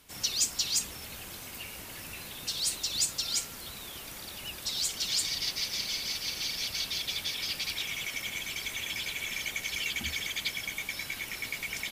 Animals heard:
Brown Babbler, Variable Sunbird